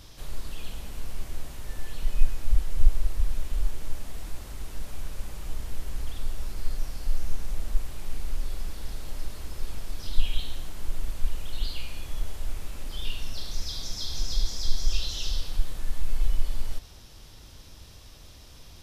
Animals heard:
Black-throated Blue Warbler, Hermit Thrush, Ovenbird, Red-eyed Vireo